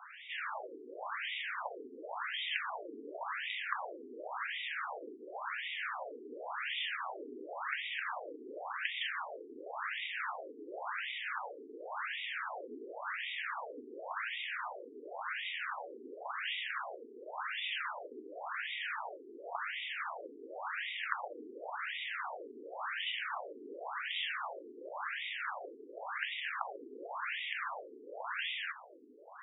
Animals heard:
Ovenbird, Red-eyed Vireo